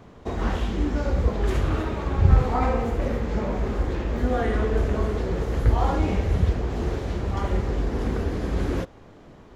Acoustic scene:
subway station